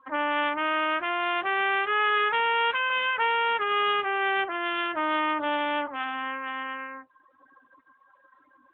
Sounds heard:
trumpet, brass instrument, musical instrument, music